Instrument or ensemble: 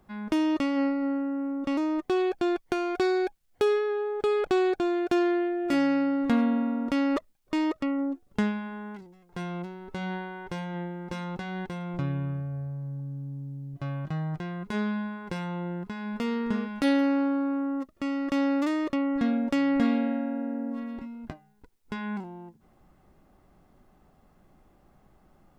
acoustic guitar